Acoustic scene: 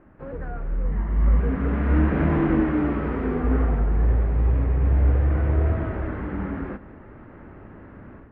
street